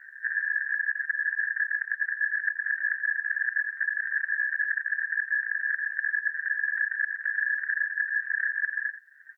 Maybe useful for something science fiction, maybe the inside of a space ship or the lower decks of a space station, the engine room …
From my Behringer 2600 synth.
My own patch.
Recorded with Yamaha MG12XUK Mixer.